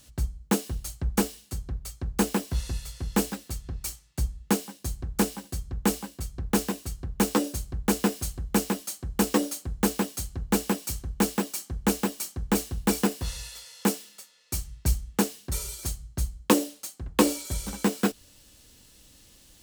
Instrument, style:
drum kit, rock